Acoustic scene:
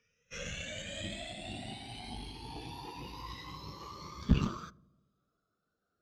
kitchen